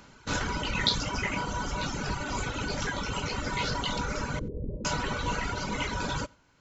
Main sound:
pump